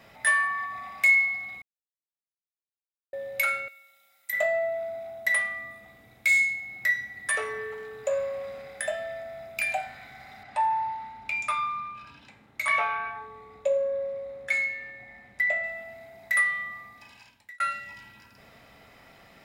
20160619 music.box.37
Noise of winding up, then a music-box plays a - slightly out of tune - version of the Lourdes Hymn. Sennheiser MKH 60 + MKH 30 into Shure FP24 preamp, Tascam DR-60D MkII recorder. Decoded to mid-side stereo with free Voxengo VST plugin.
At first I thought it was a Fatima hymn but I was wrong.
melancholy, music-box, hymn, mechanical-instrument, toy, catholic, musical, winding, historical, sound-museum, church, jingle, antique, old